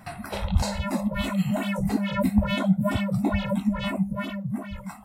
TONNA Julie 2015 2016 SpaceSounds-4
Theme : Not from the planet earth
Sound : Created with Audacity
Contents : one recorded file + one created
Pist 1 : recorded sound
Somebody stepping up the stairs
Volume : +5dB
Speed : x1,979 (to be 5sec)
Effect : Bass and treble (grave : 1dB, aigus : -3dB, volume : -1dB), Noise reduction (noise reduction : 30db, sensitivity : 15, frequency smoothing : 4)
Pist 2 : created sound
Generate > Tone > Carré > 200Hz ; Amplitude : 0,9
Volume : -10dB
Length : 5sec
Effect : Phaser (phases :10, dry/wet : 135, frequence LFO : 3, phase de départ LFO : 30, profondeur : 190, retour : 40%), Wahwah (LFO frequence : 2,3, start phase LFO : 110, profondeur : 63%, résonnance : 3,7, décalage de fréquence Wah : 15%), Fade In, Fade Out
Typologie (Cf. Pierre Schaeffer) :
V’’ (itération variée) + X (itération complexe)
Morphologie (Cf. Pierre Schaeffer) :
1- Masse : Son "cannelé"
2- Timbre harmonique : Brillant
3- Grain : Lisse
4- Allure : Pas de vibrato
5- Dynamique : Attaque violente puis relâchement graduel